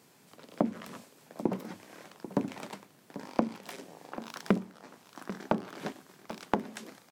wood 18a trekkingboots walk
Walking on a wooden floor: trekking boots. Recorded with a ZOOM H2 in a basement of a house: a large wooden table placed on a carpet over concrete. Normalized with Audacity.